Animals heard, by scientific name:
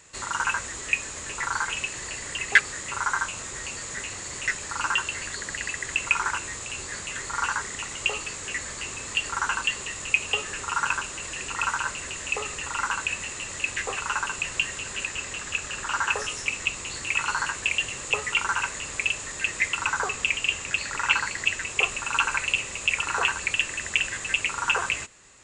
Boana bischoffi, Boana faber, Boana leptolineata, Boana prasina, Sphaenorhynchus surdus